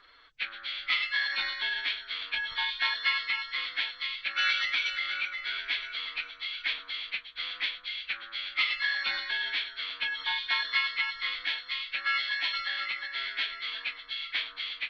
mobile phone ringtone
I very annoying ringtone I recorded for a stage play.